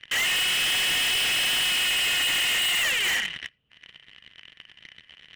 Toys-Borken RC Helicopter-15
The sound of a broken toy helicopter trying its best.
broken, buzz, gear, helicopter, machine, motor, toy, whir